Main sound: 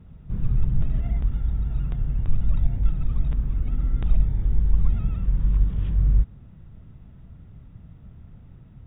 mosquito